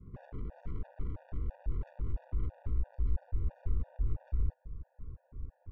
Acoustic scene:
car